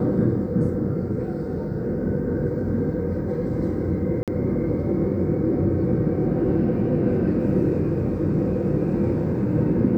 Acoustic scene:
subway